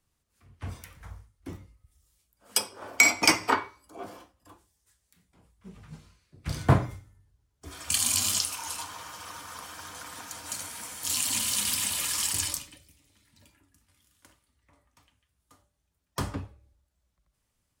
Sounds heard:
cutlery dishes, footsteps, running water, wardrobe drawer open close